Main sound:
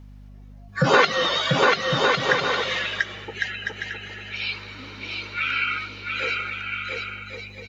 sigh